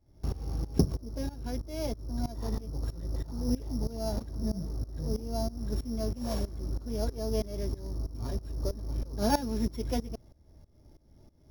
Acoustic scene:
car